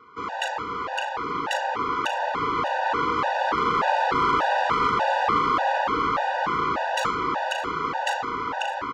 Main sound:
valve